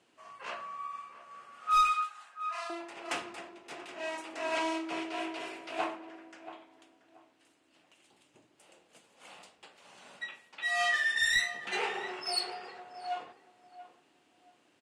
Rusty oven door
A sound of an old oven door. Useful for horror or as an industrial hatch.
This is an unprocessed original sound record.
door, echo, hatch, hinge, horror, industrial, metal, old, oven, rusty, squeak, squeaky